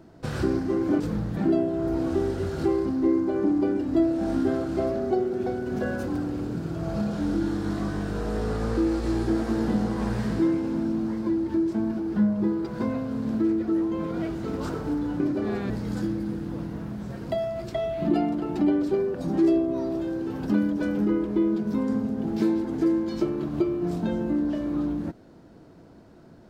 Paris Christmas Street Ambience (harpist, people, cars)
A little snippet recorded of a street musician playing the harp near Christmastime in Paris.